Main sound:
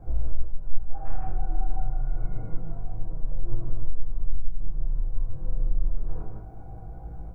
mosquito